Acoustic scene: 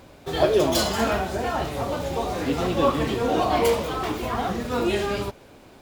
restaurant